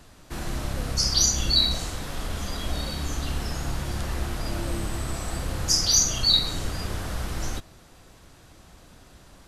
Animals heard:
Orange-billed Nightingale-Thrush